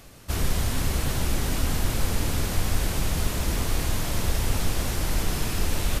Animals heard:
Black-throated Green Warbler, Scarlet Tanager